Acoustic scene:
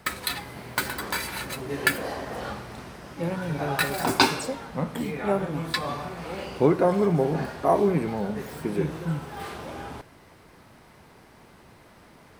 crowded indoor